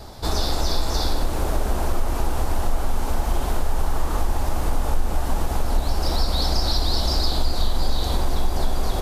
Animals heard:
Common Yellowthroat, Ovenbird